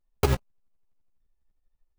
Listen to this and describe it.
A collection of Samples, sampled from the Nord Lead.